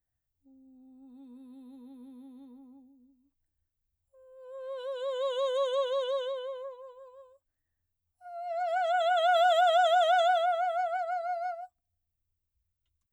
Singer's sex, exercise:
female, long tones